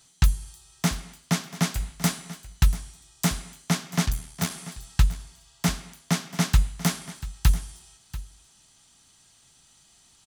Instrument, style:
drum kit, rock